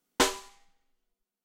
Ludwig Snare Drum Rim Shot